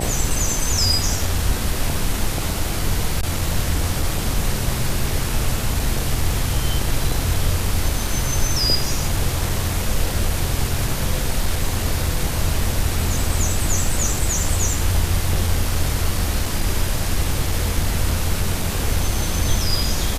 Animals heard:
Black-and-white Warbler, Black-throated Green Warbler, Hermit Thrush, Ovenbird